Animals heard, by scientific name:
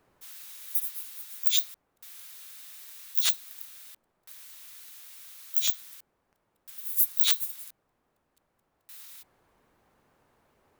Odontura macphersoni